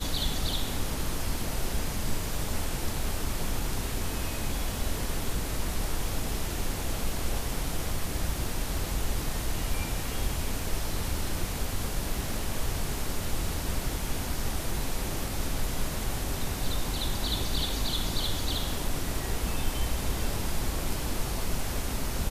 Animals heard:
Hermit Thrush, Ovenbird